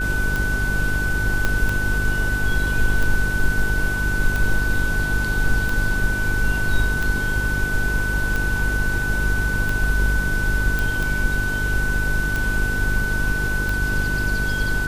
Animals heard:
Hermit Thrush, Ovenbird